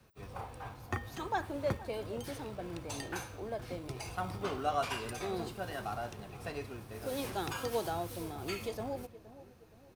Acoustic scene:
restaurant